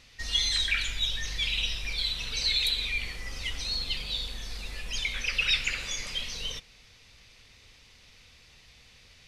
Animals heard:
Apapane, Iiwi, Omao, Warbling White-eye